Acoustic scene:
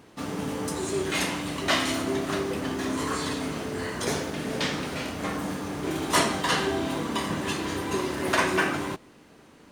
restaurant